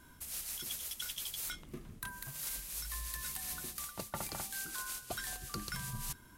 Soundscape GEMSEtoy David
After listening to mySounds from our partner school David made a selection to create a Soundscape